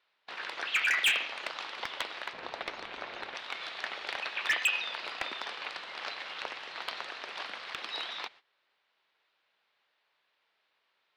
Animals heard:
Omao